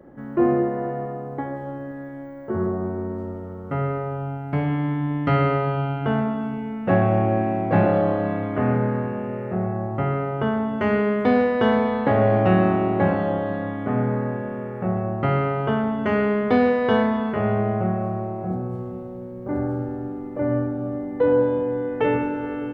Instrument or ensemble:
solo piano